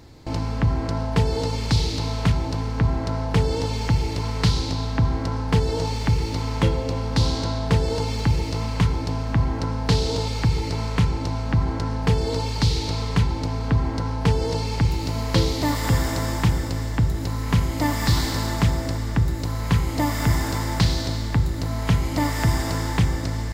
"Level2" Track loop
Synths:Ableton live,Slenth1,Bizune.